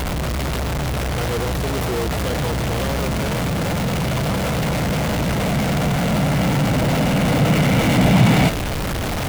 train passing High Quality Surround
freighttrain passes by recorded with H2n sourround M/S and XY layered.